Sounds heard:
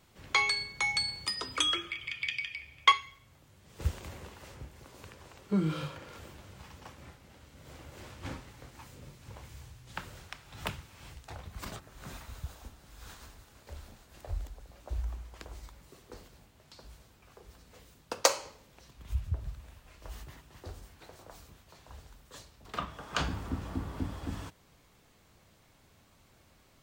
footsteps, light switch, phone ringing, window open close